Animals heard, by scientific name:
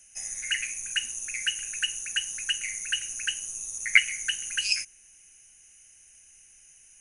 Dendropsophus minutus, Leptodactylus podicipinus, Physalaemus cuvieri, Pithecopus azureus